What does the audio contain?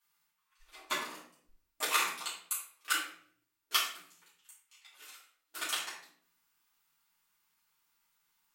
Stepping on a Can: Can crushed, and repeatedly stepped on.
tin, crush, Can, metal, crackling, step, OWI